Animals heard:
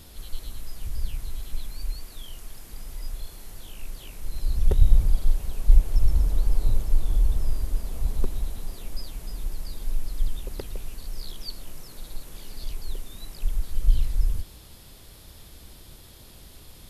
Eurasian Skylark